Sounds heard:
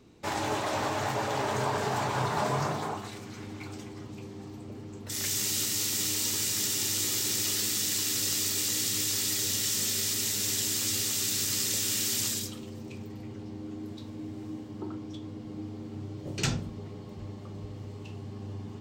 door open close, running water, toilet flushing